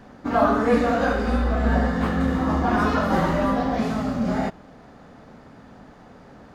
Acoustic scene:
crowded indoor